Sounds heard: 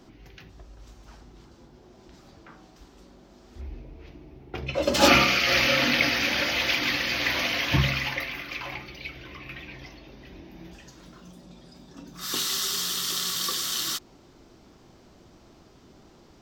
running water, toilet flushing